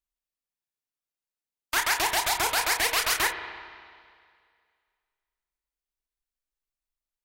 Simple Dubstep Plucks
Good for chopping and shit :3 I would love it if you gave me credit and show me how you used it, but it's not needed. Showing me that you used it lets me know that my sounds are worth downloading!
150, synth, 150-bpm, simple-pluck-synth, Dubstep, wobble